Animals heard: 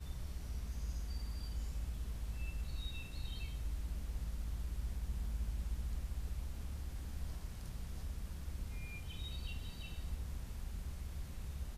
Black-throated Green Warbler, Hermit Thrush